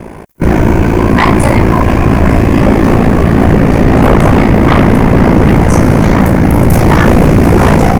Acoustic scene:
subway